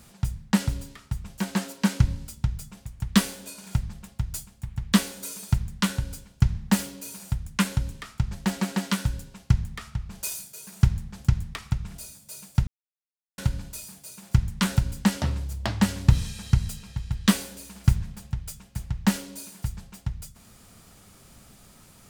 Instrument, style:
drum kit, rock